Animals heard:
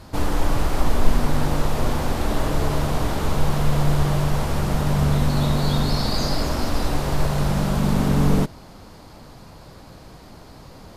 Black-throated Blue Warbler, Chestnut-sided Warbler